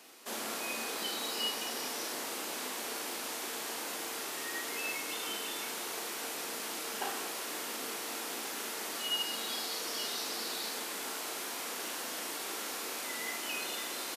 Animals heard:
Common Yellowthroat, Hermit Thrush, Northern Parula